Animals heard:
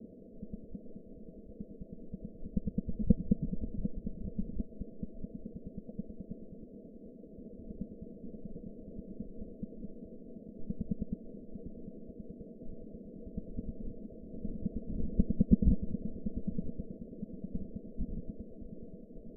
Hawaii Amakihi, House Finch, Wild Turkey